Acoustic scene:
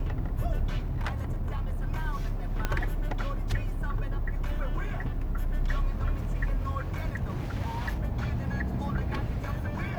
car